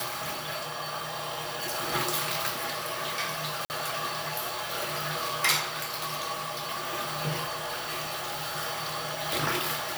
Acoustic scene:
restroom